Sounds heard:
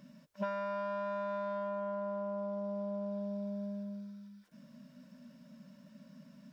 wind instrument and woodwind instrument, musical instrument, music